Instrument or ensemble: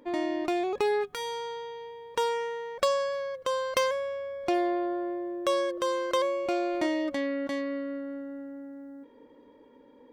acoustic guitar